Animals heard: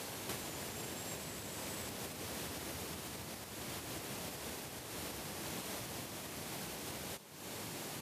Golden-crowned Kinglet